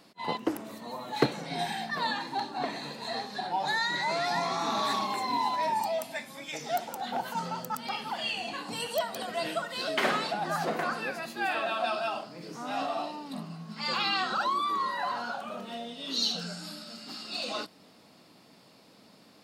Guys and Girls playing Drinking Game